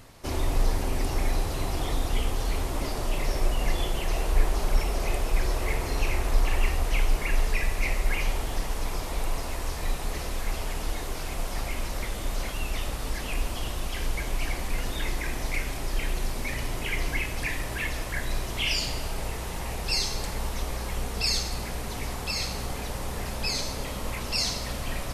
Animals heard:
Gray-throated Barbet